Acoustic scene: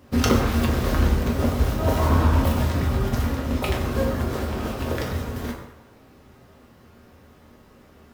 residential area